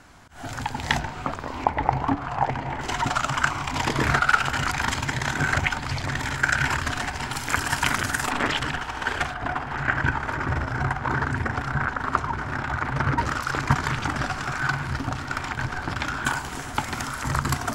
Warm flesh in a mechanical meat grinder(Eq,lmtr)
The sound of a mechanical, old meat grinder grinding ... flesh. In fact, there were boiled mushrooms. Yummy. Thus, not a single living thing was harmed during this recording. My stomach too.)))If it does not bother you, share links to your work where this sound was used. Recorded on a portable recorder Tasсam DR-05x
effects, game, violence, suspense, flesh, crunch, squish, slime, gore, squelch, movie, horror-fx, creature, bone, fx, blood, foley, meat, thrill, fear, sinister, zombie, cinematic, meat-grinder, film, monster, spooky, scary